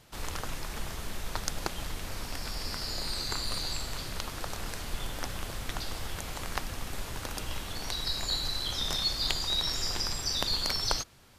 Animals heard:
Blackburnian Warbler, Ovenbird, Pine Warbler, Red-eyed Vireo, Winter Wren